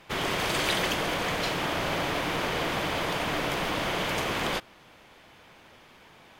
Walking on the dock by the Hudson in the Gantries in Queens in the morning. Dock walking mic wind.